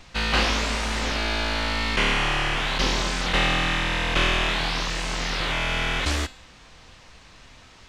This is art and sound with some creepy and weird feels.
Ritual